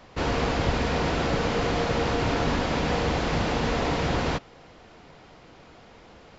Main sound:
fan